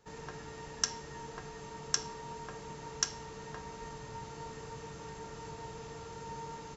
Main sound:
valve